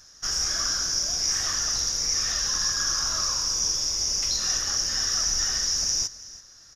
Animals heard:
Mealy Parrot